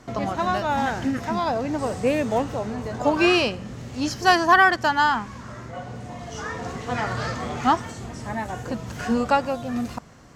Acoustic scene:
crowded indoor